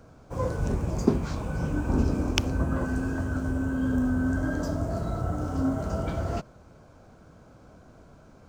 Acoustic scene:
subway